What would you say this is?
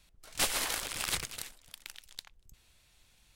ns metalicCrunch
Crushing Aluminum foil, plastic and packing tape
crunch, crush, metallic